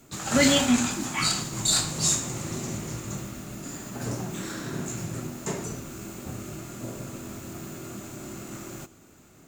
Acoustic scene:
elevator